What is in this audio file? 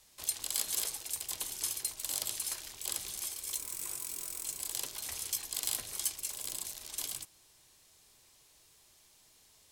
bicycle peddle fast wheel spin clicky something in spokes
bicycle, clicky, fast, peddle, spin, spokes, wheel